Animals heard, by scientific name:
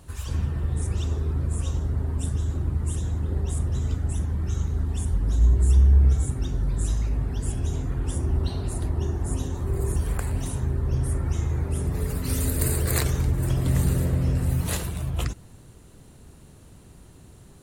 Yoyetta repetens